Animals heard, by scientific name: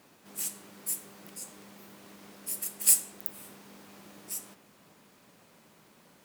Isophya rhodopensis